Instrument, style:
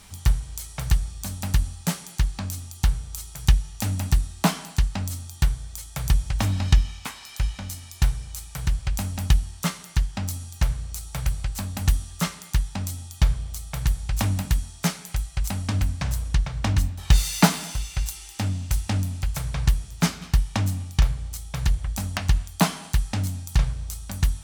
drum kit, jazz